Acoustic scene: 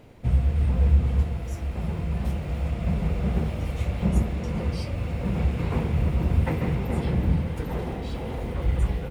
subway